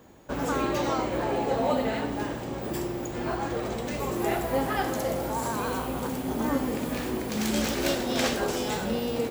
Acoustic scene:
cafe